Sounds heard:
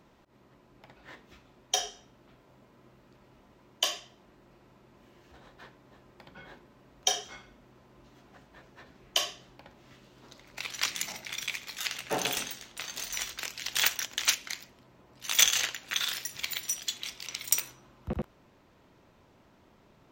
keychain, light switch